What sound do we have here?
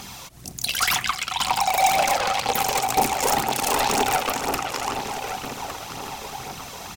Can Beer Pour Liquid on glass mug setting empty can on table after edlarez
Pouring canned beer Liquid on to glass mug, setting empty can of beer to the side at wood counter table after pour. edlarez vsnr
Beer, Caned, fill, foley, glass, liquid, pour, pouring